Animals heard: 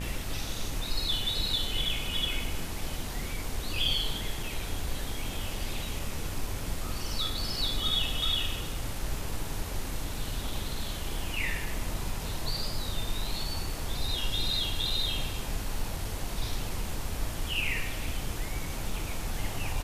American Crow, Eastern Wood pewee, Rose-breasted Grosbeak, Veery